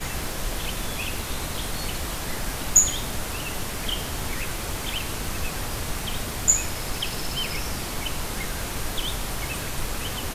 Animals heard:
Black-headed Grosbeak, Pacific-slope Flycatcher